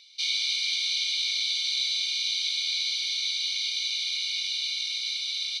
thick synthesized bugscape
swarm, bugs, insect, nature, swamp